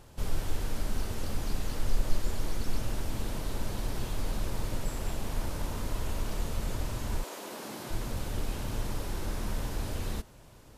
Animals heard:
Nashville Warbler, Ovenbird